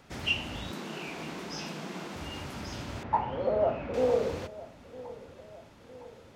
bird building02
Recorded at the Dallas Zoo, inside the Bird and Reptile Building. Calls from several bird species, including Superb Starling, Bali Starling, Collared Finchbill, Wompoo Fruit-dove, Red-bellied Woodpecker and an unknown bird. Also some movement from birds. The Superb Starling is the distant songbird throughout the recording, and it only sounds distant because it was behind glass.